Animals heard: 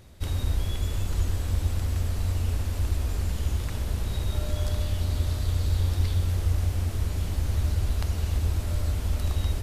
Black-capped Chickadee, Common Yellowthroat, Ovenbird, Red-eyed Vireo